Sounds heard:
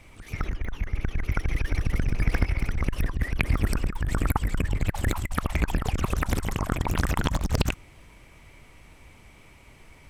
gurgling, liquid, water